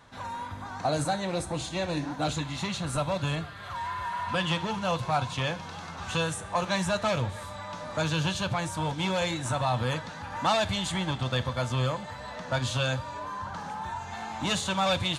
111014 majstertrak before
the First Majster Trak - race of tractors in Wola Jablonska village (Polad). The event was organized by Pokochaj Wieś Association.
Recorder: marantz pmd661 mkii + shure vp88
race, quad, tractor, rural, village, Jab, Wielkopolska, crowd, ska, o, voices, machine, Wola, Poland, people, noise, ethnography, fieldrecording